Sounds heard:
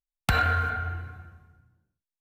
thump and thud